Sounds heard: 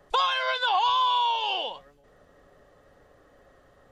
male speech and man speaking, speech, human voice